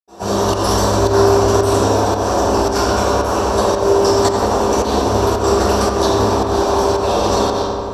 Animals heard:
Ovenbird